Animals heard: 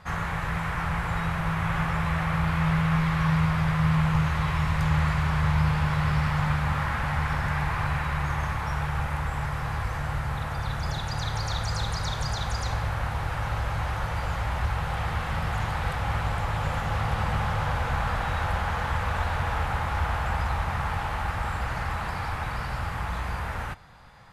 Black-capped Chickadee, Common Yellowthroat, Ovenbird, unidentified bird